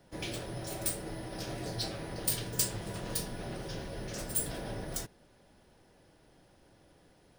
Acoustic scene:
elevator